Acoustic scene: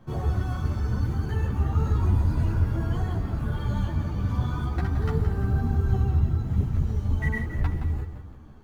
car